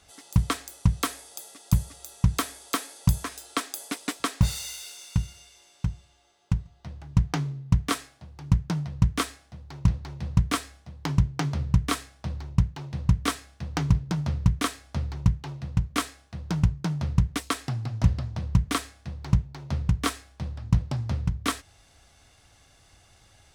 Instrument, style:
drum kit, rock